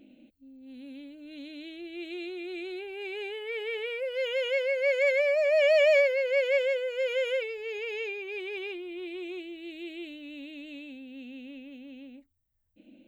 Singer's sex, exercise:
female, scales